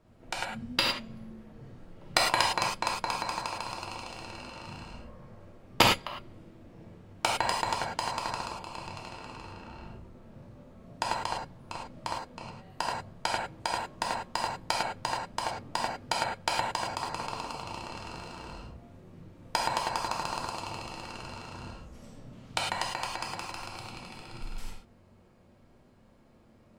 And what about this other kitchen add?
I stood over 5 min repeating this stupid movement with the coffee dish. Funny too!